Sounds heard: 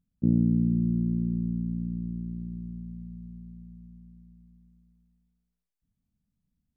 bass guitar, guitar, plucked string instrument, musical instrument, music